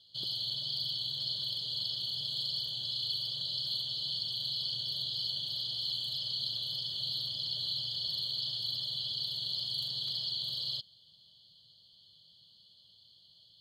Desert Ambiance. Night in a natural desert at Terlingua, Texas. Recorded with Sound Devices 633 and Sennheiser MKH50 with Baby Ball Gag.
Credit:
Rayell Abad